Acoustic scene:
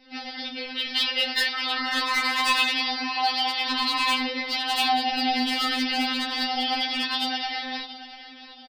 restroom